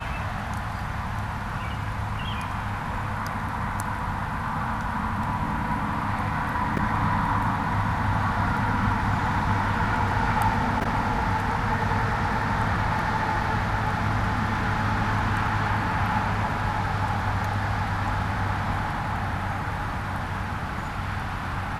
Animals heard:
American Robin